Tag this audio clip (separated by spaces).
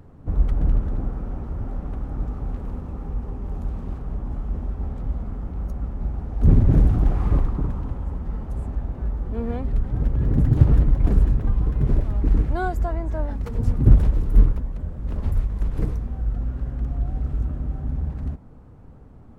Car Driving Engine Highway Motorway Passing SUV Travel